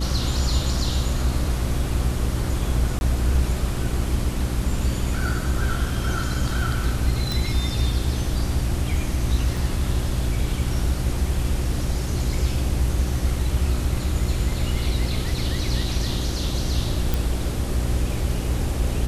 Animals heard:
American Crow, Black-capped Chickadee, Ovenbird